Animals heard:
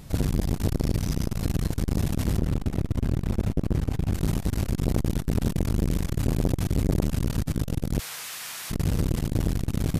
Black-throated Green Warbler, Mourning Dove